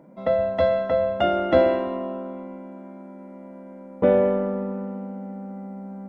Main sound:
piano